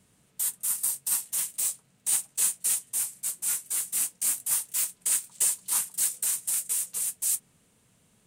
Aerosol spray can - Binaural
Here's a short recording of an aerosol spray can recorded with a binaural setup.
** USE HEADPHONES FOR THIS RECORDING**
spray-can, air-freshener, field-recording, aerosol, binaural-imaging, headphones, binaural, dummy-head